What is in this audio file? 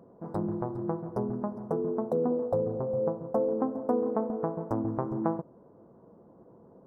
Here is a cool futuristic sounding rhythmic ambience for various use in games and movies. There are also opportunities for looping the track.